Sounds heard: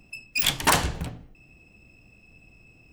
squeak, slam, wood, door, domestic sounds and home sounds